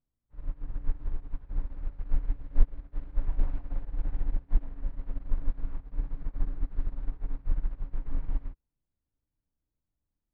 Space Hulk Reactor Tunnel
Another space background ambience. Further into the abandoned space hulk we come to a service tunnel by the reactor which powers the craft. We can hear the reactor is still working well. This sound was constructed using samples of freight trains slowed down and otherwise processed in Reaper using its built-in effects.
Ambience, Ambient, Atmosphere, Dark, Power, Sci-Fi, SciFi, Space